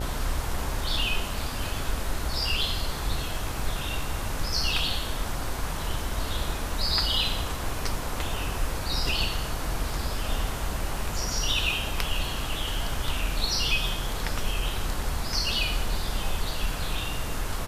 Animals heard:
Red-eyed Vireo, Scarlet Tanager